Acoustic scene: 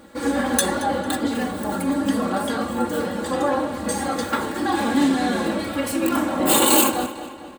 restaurant